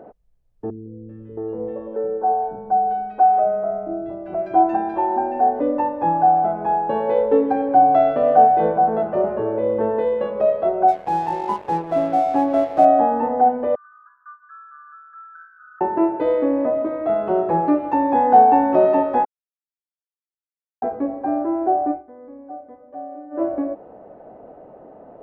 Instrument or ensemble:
solo piano